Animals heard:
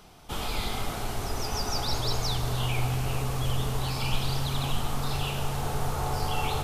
Chestnut-sided Warbler, Mourning Warbler, Red-eyed Vireo, Rose-breasted Grosbeak, Scarlet Tanager, Veery